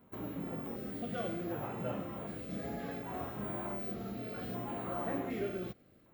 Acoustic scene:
cafe